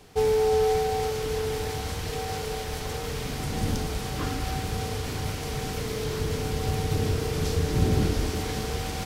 Thunder Rain Siren.L
Summer storm. Thunder, rain, and tornado siren. Midwest, USA. Zoom H4n, Rycote Windjammer